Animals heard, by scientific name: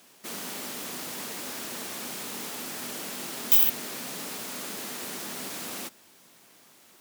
Isophya modestior